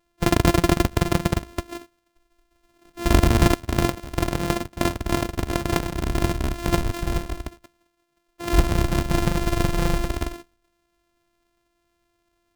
Dragon Long 1/14
Fits any thing with dragons and dinosaurs
Dinosaurier, Dragon, Monster, Speak, breathing, dinosaur